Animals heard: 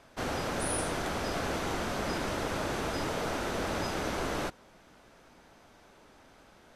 White-eared Ground-Sparrow